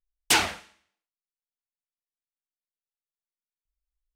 these are drums percs and some sfx made with zynaddsubfx / zyn-fusion
some compression and layering on some of the samples, mostly just eq was done
bass-drum, bassdrum, bassdrums, bd, drum, drums, drum-synthesis, hit, kick, kickdrum, perc, percs, percussion, percussive, sample, synthetic, zyn, zynaddsubfx, zyn-fusion